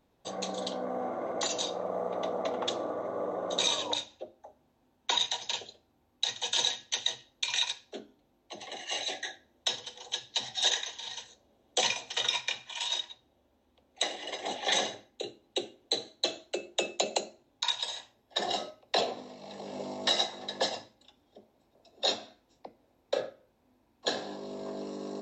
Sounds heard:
coffee machine, cutlery dishes